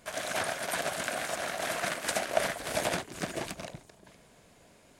Rummaging and creaking metal
clatter, objects, random, rumble, rummage